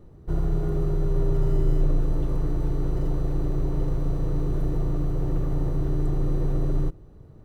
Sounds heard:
idling, engine starting, motor vehicle (road), vehicle, engine